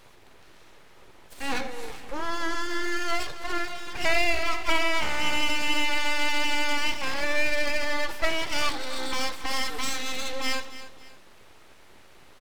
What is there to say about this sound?
Aga Khan University Convocation praying, at Karachi, Pakistan